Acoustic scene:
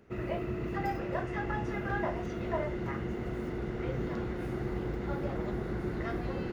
subway